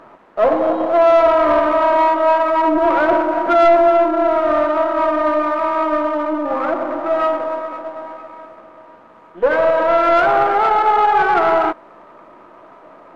A call to prayer in Ramadan. This is not to be used in any music loop or soundtrack of any kind but as an original sound.
Prayer, Emirates, Ramadan, Arab, religion